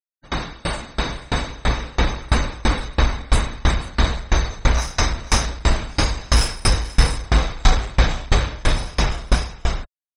Sound from ferry
ferry, genua, tunis